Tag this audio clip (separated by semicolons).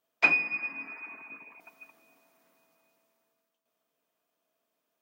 keys; piano; reverb; sustain; old; complete; notes